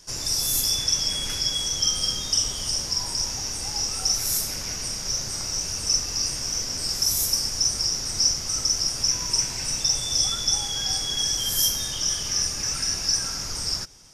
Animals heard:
Amazonian Grosbeak, Buff-breasted Wren, Hauxwell's Thrush, Plain-winged Antshrike, Ruddy Pigeon, Screaming Piha, Thrush-like Wren, White-throated Toucan, unidentified bird